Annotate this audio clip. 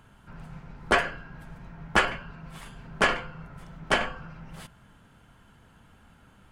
Foot steps on metal